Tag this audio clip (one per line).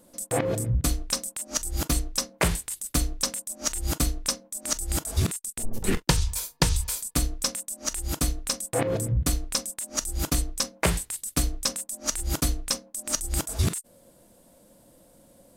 sampling
rhythm
pads
drum-loop
loop
beat
percussion-loop